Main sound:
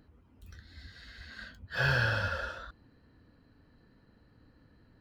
sigh